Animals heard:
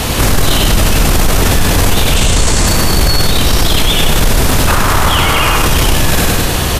Black-throated Green Warbler, Red-eyed Vireo